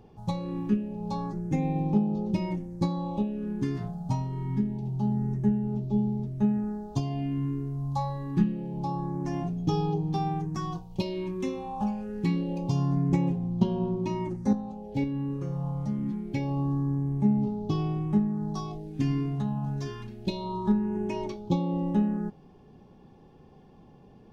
This is one of the first songs I learned on classical guitar. Thanks. :^)
Classical, Fernando, Guitar, Sor